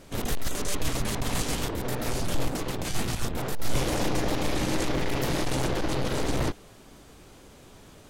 Sonic Debris
Decay, Dub, Glitch, Loss